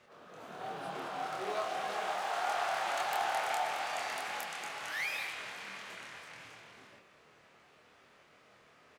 181106 crowd cheer applaud hall
Crowd Cheer Applaud with laugh in a very big hall
Applaud, Cheer, Crowd